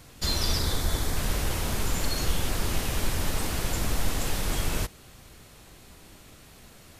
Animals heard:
Black-capped Chickadee, Yellow-rumped Warbler